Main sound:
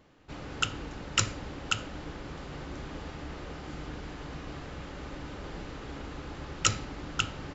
valve